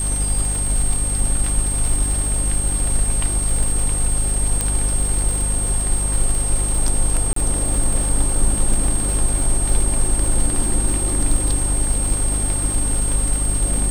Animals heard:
Black-throated Green Warbler